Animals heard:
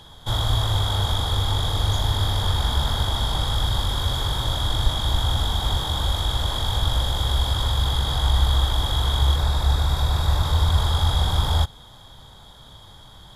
Cedar Waxwing